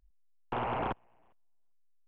I used FL Studio 11 to create this effect, I filter the sound with Gross Beat plugins.
computer, digital, electric, freaky, future, fx, lo-fi, robotic, sfx, sound-design, sound-effect